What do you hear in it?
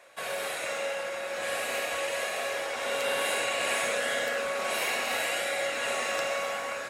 vacuuming the floor
sound, class, intermediate